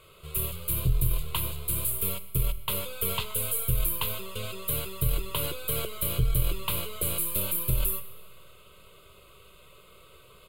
Lost Moon's -=- A Variables Variable
2013, 8bit, blix, chip, cosmic, laboratory-toy-toons, nintendo-sounding